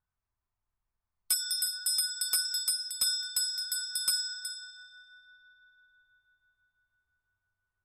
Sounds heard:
bell